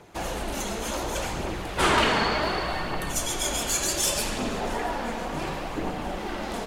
In the Art Space in the Blue Square. People in the background. People cleaning the floor.
20120517